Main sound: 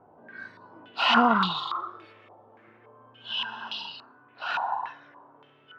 sigh